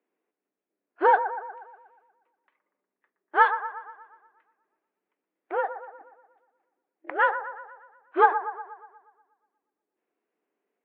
75-Murmur Surprise Man
Murmur Surprise Man